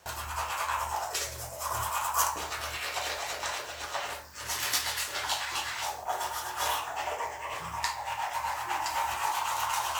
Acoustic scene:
restroom